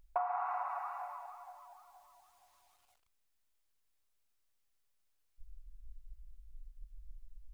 Krucifix Productions extinct bird chirp
extinct like bird chirp sound effect
birds, dinosaur-bird, forest